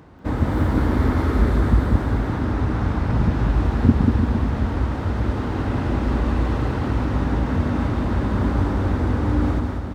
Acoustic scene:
street